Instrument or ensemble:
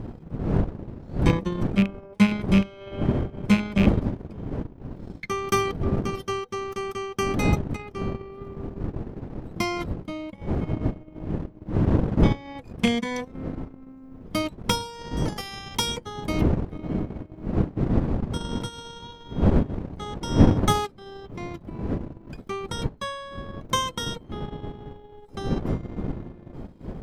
acoustic guitar